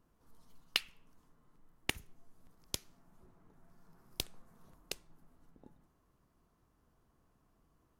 Foley used as sound effects for my audio drama, The Saga of the European King. Enjoy and credit to Tom McNally.
This is a succession of sounds of me snapping raw carrots by hand. They make a sickening crunching sound that can be useful for SFX of breakages and gore. The track needs some cleaning up as some traffic sounds are audible in the background.